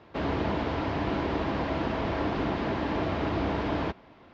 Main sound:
fan